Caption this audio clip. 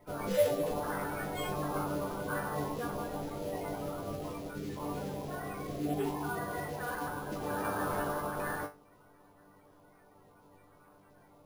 crowd medium large room small airport Nunavik echo1
crowd int medium large room small airport Nunavik echo1
Nunavik, large, crowd, airport, small, medium, int